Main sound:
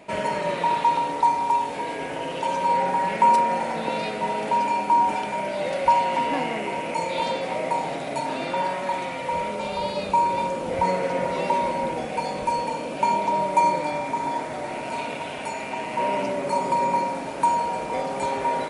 sheep or goat bleat